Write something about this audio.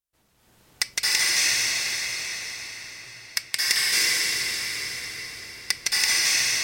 A Spanish castanets recording with noise removal after selecting a noise profile. At the end, a fade out.